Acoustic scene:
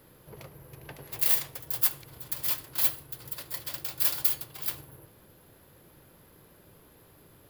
kitchen